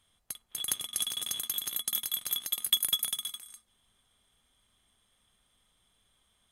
Object in glass jar
scrapes, objects, thumps, variable, hits, taps, brush, random